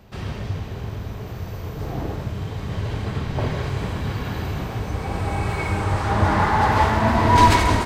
Trainstation starting train
Field recording of an electric train starting at a Dutch trainstation.
closing, doors, Locomotive, Platform, Railway, start, starting, Station, Train